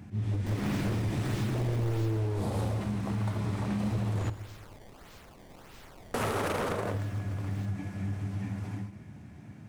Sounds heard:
truck, motor vehicle (road), vehicle